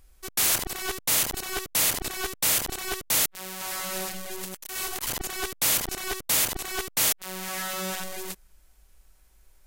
Glitch Noise 6
These are glitch sounds I made through a technique called "databending." Basically I opened several pictures in Audacity, and forced it to play them as sound files.
digital, distortion, glitch, harsh, lo-fi, noise